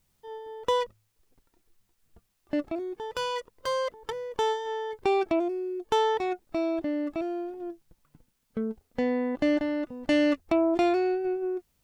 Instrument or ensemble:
acoustic guitar